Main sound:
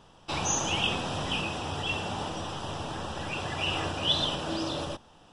bird chirp